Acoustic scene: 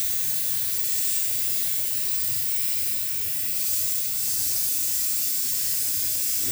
restroom